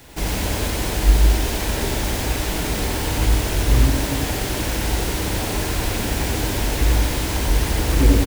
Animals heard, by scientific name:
Chorthippus corsicus